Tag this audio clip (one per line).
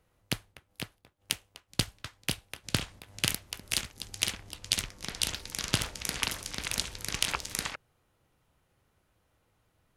loop
processed